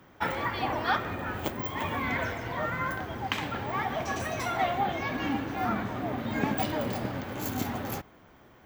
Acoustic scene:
residential area